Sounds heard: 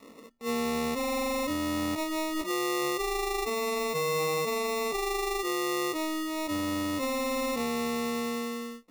wind instrument and woodwind instrument, musical instrument, music